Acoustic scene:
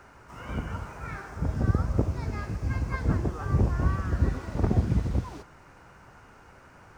park